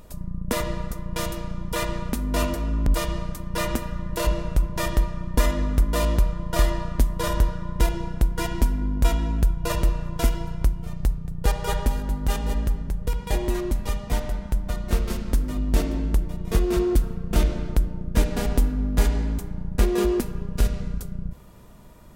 Monotribe and Prophet 08 Jam 2 (Dub etc)
Youssef and Rutger having fun with analogue synths.
analog, analogue, arp, arpeggiator, arpeggio, beat, drone, dub, dubstep, experimental, freestyle, jam, minimal-music, noise, psychedelic, sci-fi, science-fiction, space, spacesynth, synth, synthesizer, trip, trippy